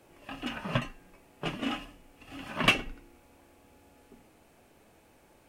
cover sound
A cover :stew pan.
Use this sound like the opening of diver helmet.